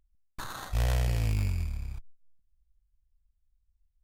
Circuit bent Two
low, circuit, artefacts, bent